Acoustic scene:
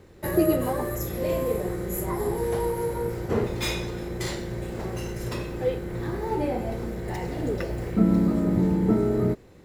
crowded indoor